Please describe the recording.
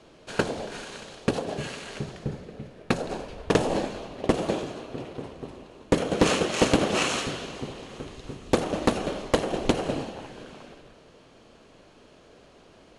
A series of short bangs and booms from a nearby firework display recorded from my attic room.
warfare, dynamite, fireworks, pyrotechnics, gunfire, bombs